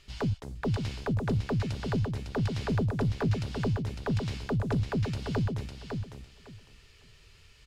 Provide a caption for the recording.
ultra hardcore beat sample
rave, ultra-hardcore, techno, dance, club